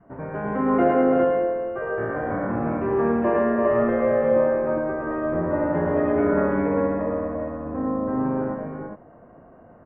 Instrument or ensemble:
solo piano